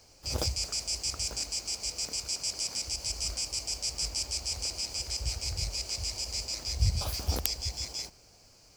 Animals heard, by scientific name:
Cicada orni